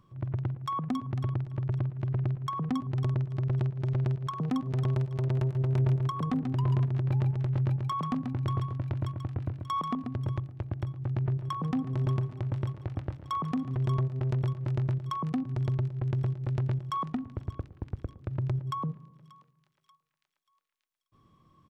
stsh 133 Cm anlg lead arp 9doAi
Analog monosynth recorded in my studio. Applied some light reverb, delay, and sidechain compression.
analog, techno, arp, sequence, Synth, melodic